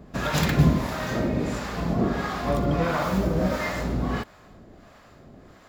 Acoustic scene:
cafe